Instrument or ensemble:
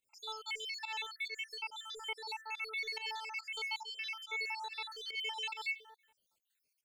violin